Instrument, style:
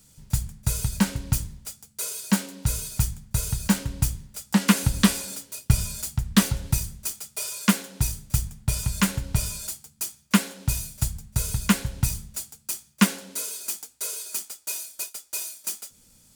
drum kit, hiphop